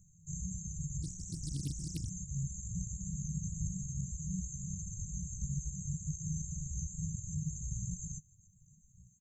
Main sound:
fan